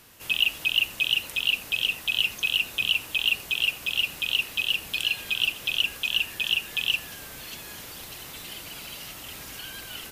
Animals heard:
Yellow-breasted Apalis